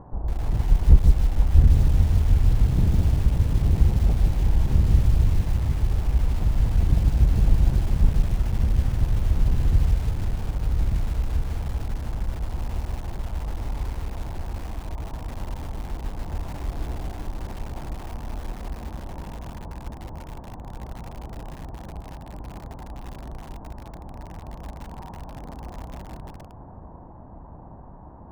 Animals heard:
Blue Jay, Red-winged Blackbird